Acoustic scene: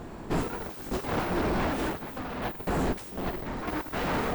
cafe